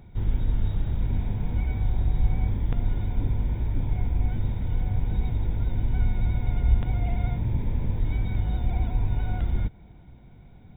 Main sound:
mosquito